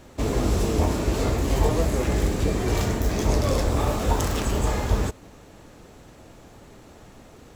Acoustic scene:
crowded indoor